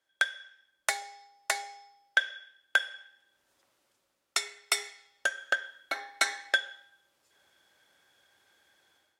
Kitchen Pot 03
This recording is from a range of SFX I recorded for a piece of music I composed using only stuff that I found in my kitchen.
Recorded using a Roland R-26 portable recorder.
Foley, Cooking, Home, Kitchen, Household, House, Indoors, Percussion